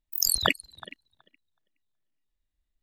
Hello world chirp!
A home-made chirp, just to say hello.
soundeffect, digital, laser, chirp, electronic, experimental, sci-fi